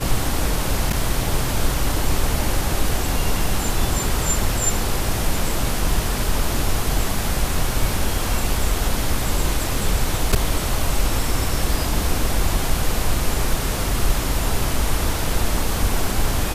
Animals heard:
Black-throated Green Warbler, Golden-crowned Kinglet, Hermit Thrush